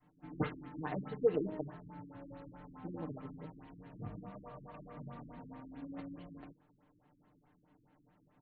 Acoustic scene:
crowded indoor